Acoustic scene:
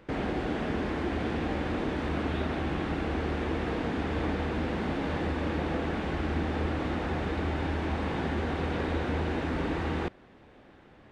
subway